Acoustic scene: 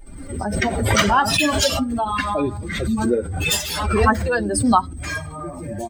restaurant